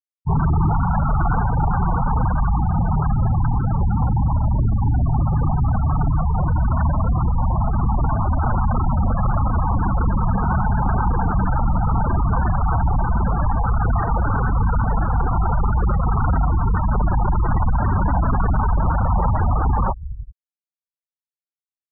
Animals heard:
Gray Catbird